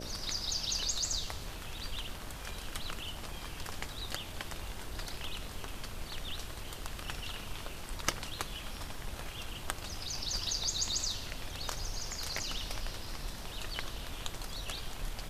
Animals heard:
Chestnut-sided Warbler, Red-eyed Vireo